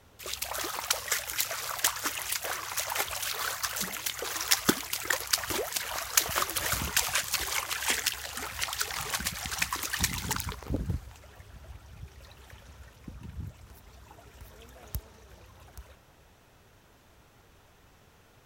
Legs splashing in flowing water 1
legs splashing in water
legs, flowing